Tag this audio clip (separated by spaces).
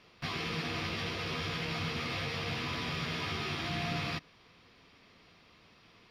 Alien Electronic Machines Noise